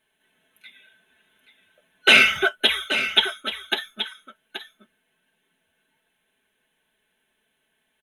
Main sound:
cough